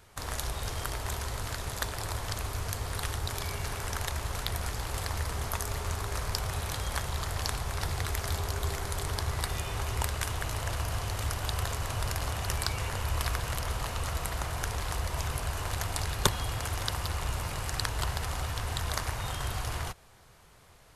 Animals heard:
Northern Flicker, Wood Thrush